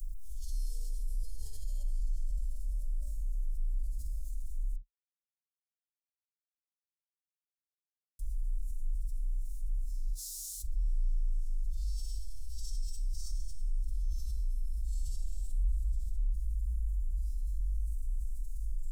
Stretched Metal Rub 11
A time-stretched sample of a nickel shower grate resonating by being rubbed with a wet finger. Originally recorded with a Zoom H2 using the internal mics.
time-stretched, metal, nickel, resonance, fx, processed, abstract, rubbed